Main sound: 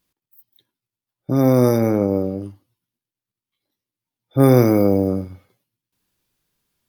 sigh